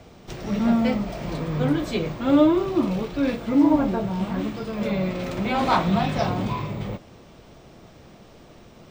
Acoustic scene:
elevator